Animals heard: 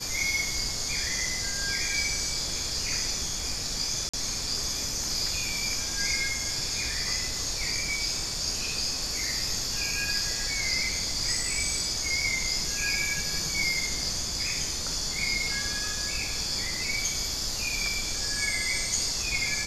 Black-faced Antthrush, Hauxwell's Thrush, Little Tinamou, Screaming Piha, unidentified bird